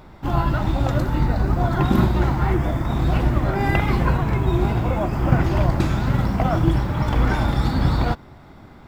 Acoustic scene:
park